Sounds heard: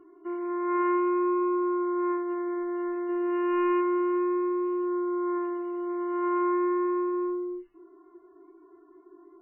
wind instrument and woodwind instrument, musical instrument, music